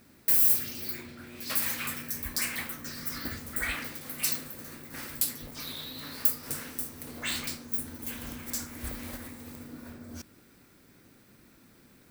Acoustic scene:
restroom